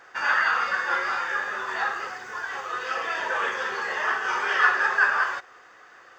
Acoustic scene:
crowded indoor